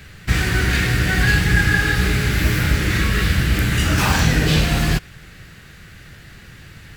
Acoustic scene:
restaurant